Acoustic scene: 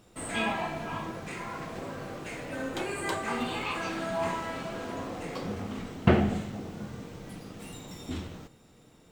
elevator